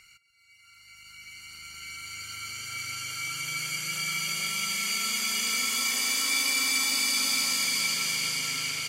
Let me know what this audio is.
Creepy Transition sound fx.